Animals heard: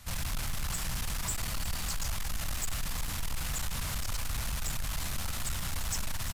Black-throated Green Warbler